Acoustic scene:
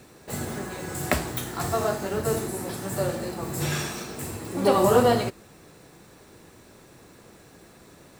cafe